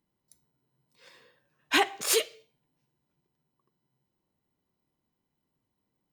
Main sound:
sneeze